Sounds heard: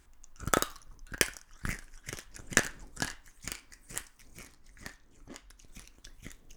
chewing and mastication